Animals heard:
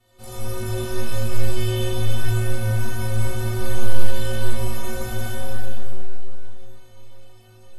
Red-eyed Vireo, Wood Thrush